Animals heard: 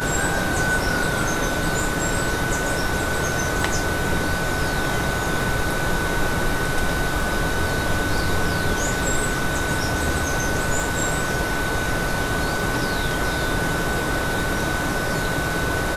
Rufous-collared Sparrow, Steely-vented Hummingbird